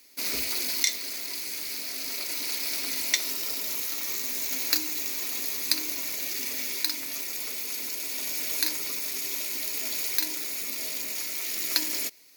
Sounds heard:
cutlery dishes, running water